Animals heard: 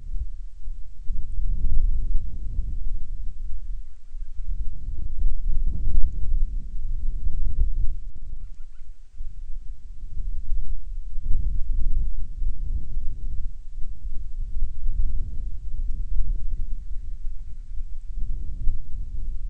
Band-rumped Storm-Petrel